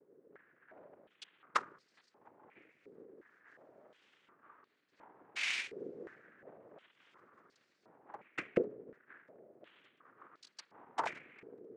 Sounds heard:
doorbell, door, domestic sounds and home sounds, alarm